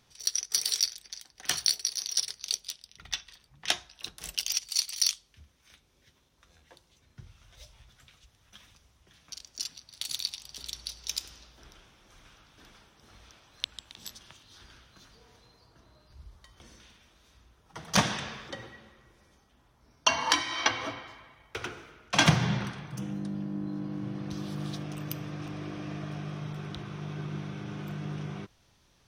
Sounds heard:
cutlery dishes, footsteps, keychain, microwave